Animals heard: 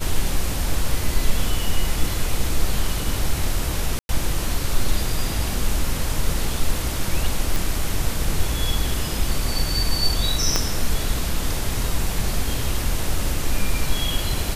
Black-throated Green Warbler, Hermit Thrush